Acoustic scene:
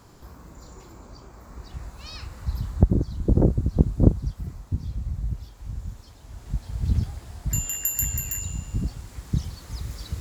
park